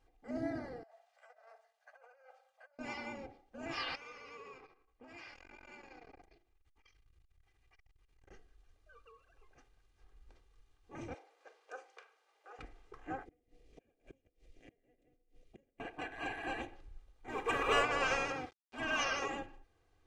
Demon Baby Cry 01 Mixdown 1
This is a sound I made in Audition with the use of pitch bending and some muddling techniques. It was also crafted from: